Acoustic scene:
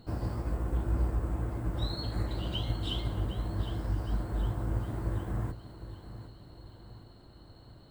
park